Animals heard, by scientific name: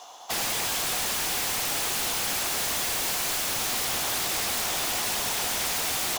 Neotibicen tibicen